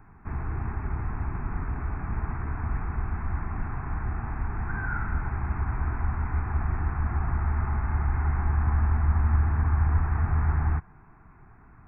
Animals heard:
American Crow